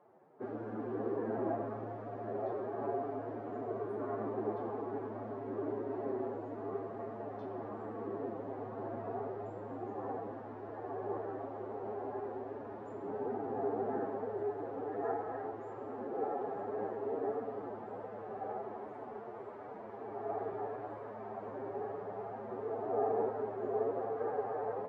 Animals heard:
Black-capped Chickadee, Common Yellowthroat, Tufted Titmouse